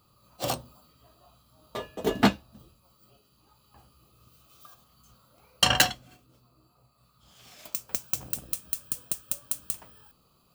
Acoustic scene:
kitchen